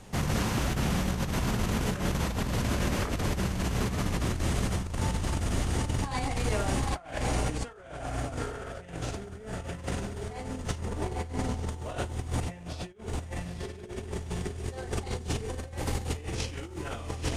Sounds of the city and suburbs recorded with Olympus DS-40 with Sony ECMDS70P. Inside a pizza joint looking for the elusive "kenshu".
pizza, restaurant, field-recording